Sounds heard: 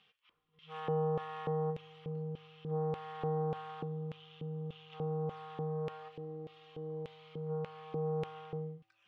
wind instrument and woodwind instrument, musical instrument, music